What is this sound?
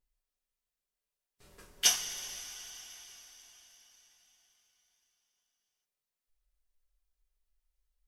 A simple peck on the cheek - appeared in Ad Astral Episode 4 "DREAM GIRL".
kiss, cheek, peck